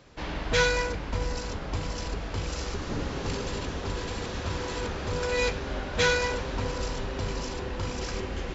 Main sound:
slide rail